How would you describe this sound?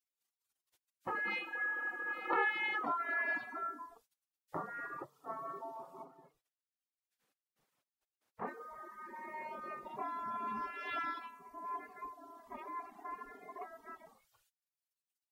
Rhinoceros Trumpeting Musical
Rhinos do not actually trumpet, but in Ionesco's play Rhinoceros they do. This is the sound of a fictional trumpeting rhinoceros created using a French horn and some editing. The rhinoceros is musical and seductive. Thanks to Anna Ramon for playing the french horn.
animal, elephant, french-horn, grunt, musical, rhino, rhinoceros, seductive, trumpet